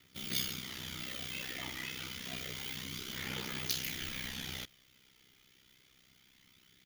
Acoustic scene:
cafe